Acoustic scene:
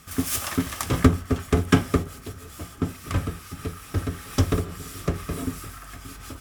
kitchen